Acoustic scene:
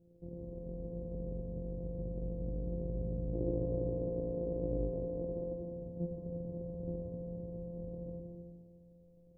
bus